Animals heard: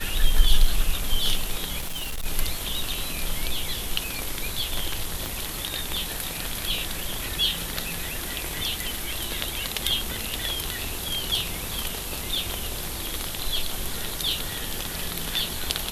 Erckel's Francolin, Eurasian Skylark